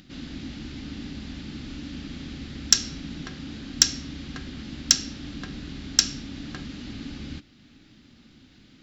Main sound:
valve